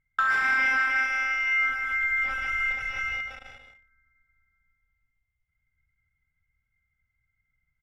Bright Glockenspiel sound played in a single arpeggio
Glockenspiel, Bells, bright